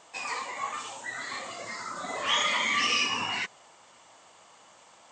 Kids at school on the playground during recess. Recorded with and Android cell phone and mixed in Garageband.